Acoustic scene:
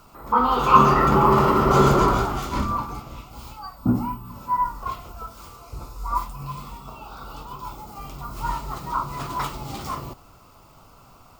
elevator